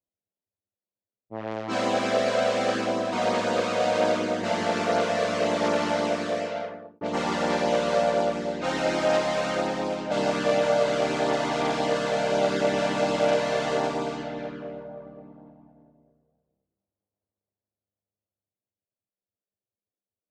Solina Chords
Chords played on an Arp Solina String Ensemble.
Solina, Strings, analog, chords